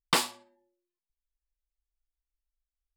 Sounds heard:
snare drum, drum, percussion, musical instrument, music